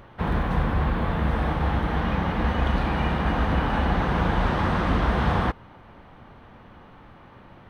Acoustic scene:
street